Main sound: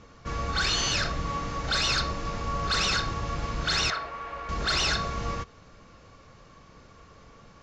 slide rail